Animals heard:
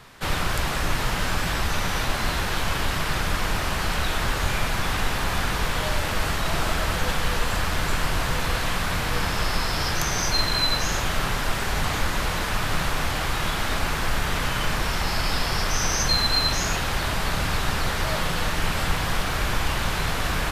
Black-throated Green Warbler